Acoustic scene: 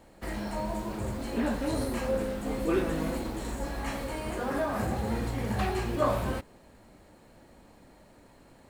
cafe